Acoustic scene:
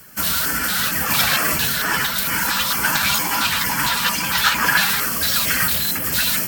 kitchen